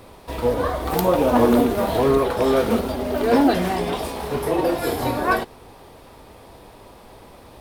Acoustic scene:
crowded indoor